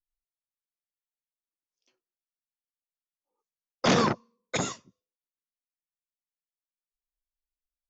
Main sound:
cough